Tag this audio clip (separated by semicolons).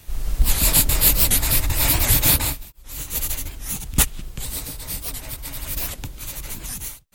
CZ; Czech; Pansk; Panska